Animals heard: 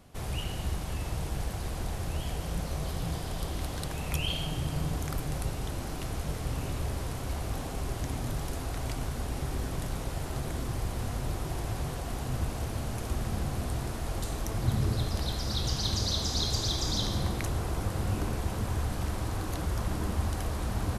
Ovenbird